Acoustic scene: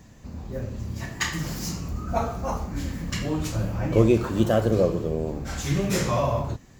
crowded indoor